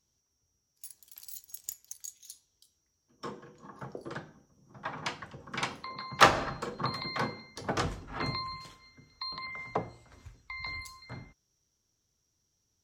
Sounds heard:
door open close, keychain, phone ringing